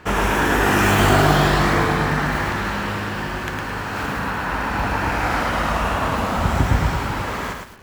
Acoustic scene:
street